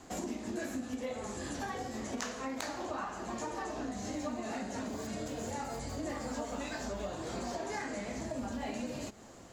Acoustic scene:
crowded indoor